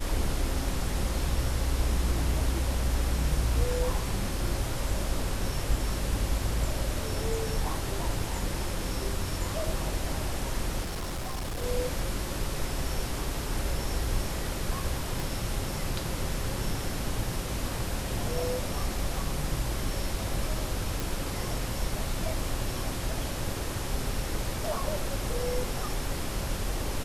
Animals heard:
White-tipped Dove